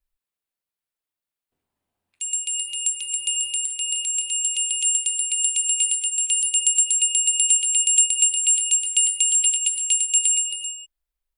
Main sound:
bell